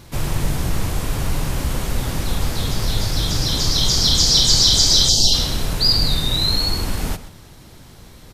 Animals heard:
Eastern Wood pewee, Ovenbird